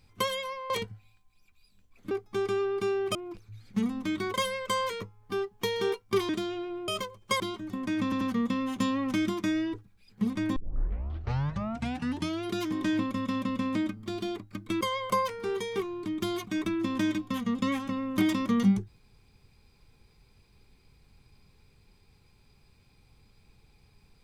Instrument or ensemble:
acoustic guitar